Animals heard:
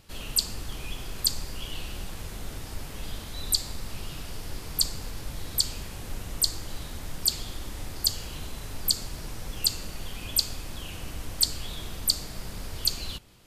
Red Squirrel, Red-eyed Vireo